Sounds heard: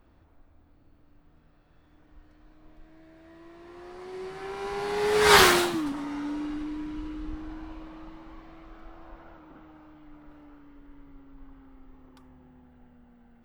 motorcycle, accelerating and revving and vroom, motor vehicle (road), vehicle, engine